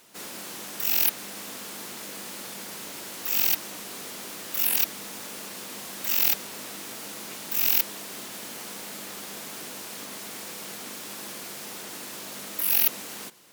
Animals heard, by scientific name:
Rhacocleis germanica